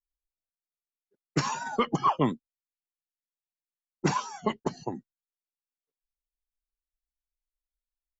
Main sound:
cough